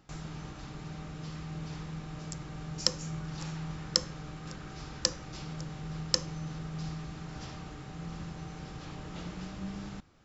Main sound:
valve